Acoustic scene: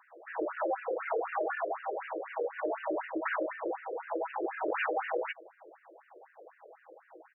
cafe